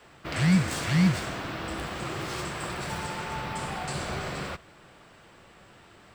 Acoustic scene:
elevator